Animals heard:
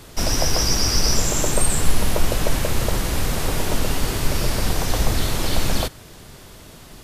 Black-throated Blue Warbler, Blackburnian Warbler, Ovenbird, Yellow-bellied Sapsucker